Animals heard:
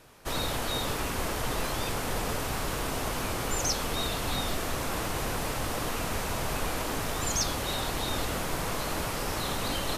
Green-tailed Towhee, Mountain Chickadee